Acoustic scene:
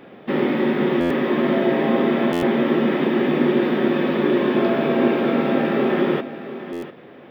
subway